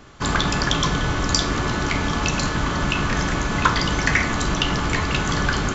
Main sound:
pump